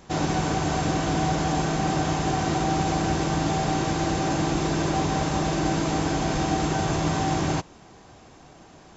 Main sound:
fan